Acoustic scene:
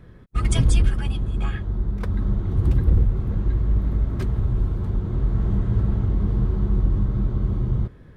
car